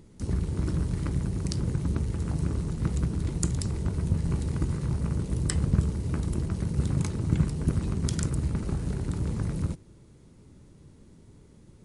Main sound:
fire